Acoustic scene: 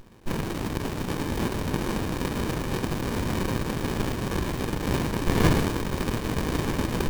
restroom